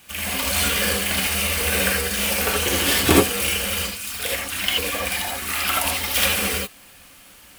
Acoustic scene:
kitchen